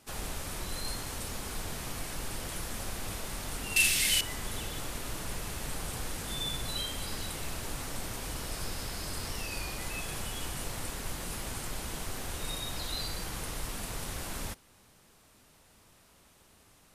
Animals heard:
Hermit Thrush, Orange-crowned Warbler